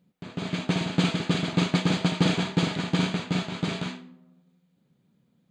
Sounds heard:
snare drum, drum, percussion, musical instrument, music